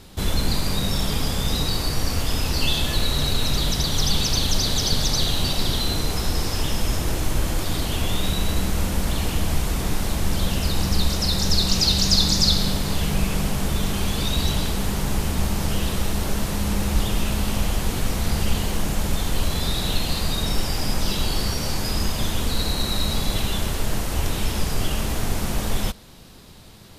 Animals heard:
Chestnut-sided Warbler, Eastern Wood pewee, Ovenbird, Red-eyed Vireo, Winter Wren